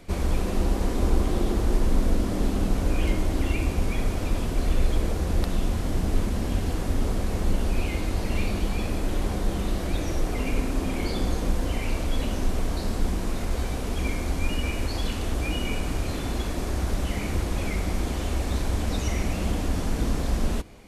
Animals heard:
American Robin, Gray Catbird